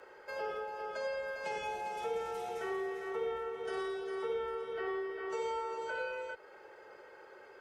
Spooky piano tune
Music I made in GarageBand for something called Victors Crypt. Use it to what you want.
I think this would be perfect for horror, creepy, scary stuff. Hope you like it.
fear, atmos, evil, phantom, frightful, film, terror, hell, bogey, haunted, scary, spooky, piano, suspense, delay, nightmare, ghost, sinister, Gothic, macabre, background-sound, terrifying, drama, dramatic, creepy, fearful, anxious, weird, horror, thrill